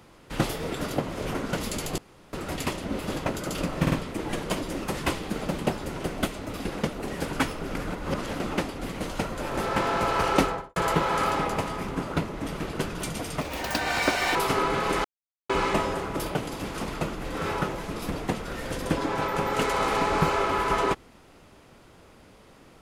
NH&IRR New Hope PA
The New Hope & Ivyland Railroad is located in New Hope, Pennsylvania, USA. Basically, it's a tourist railroad that gives visitors the experience of riding in an old fashioned train. You take a short trip out (too short in my opinion) and a short trip back to the station. Since I wanted clean sound, my wife decided to surprise me by paying for the private seats on the very back (outside) of the train. Think of old pictures of presidents waving from the rear of a moving train...that place!
So, with ZoomH4N Pro in hand, I recorded the ENTIRE trip from station to station. There's lots of good, old fashioned, clickity-clackity track in this one. A rarity these days as most tracks are now put down with out breaks for miles at a time.
Christopher
train, ambient, general-noise, tone, tailroad, surroundings, environment, sound, train-tracks, background-sound, atmos, background, atmospheric, atmo, ambience, general-sounds, experience, soundscape, field-recording, train-whistle, atmosphere, sound-scape, train-crossing, ambiance